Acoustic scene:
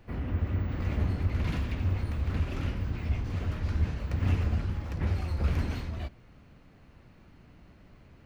bus